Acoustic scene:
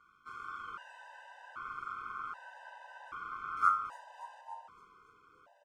restroom